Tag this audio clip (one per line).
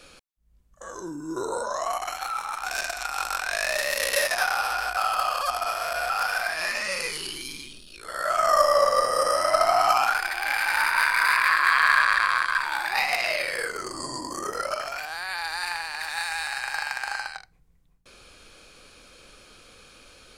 Cry
Strained